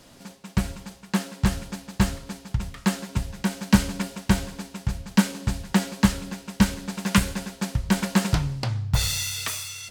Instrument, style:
drum kit, rock